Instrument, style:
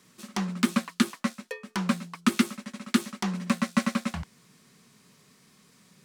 drum kit, funk